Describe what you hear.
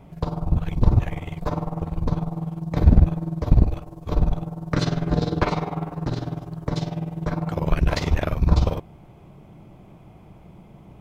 Mohawk singing and dancing about the big wolf hunting,